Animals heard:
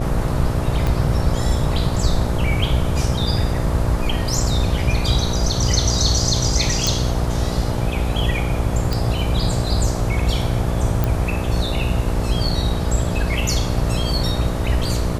Gray Catbird, Ovenbird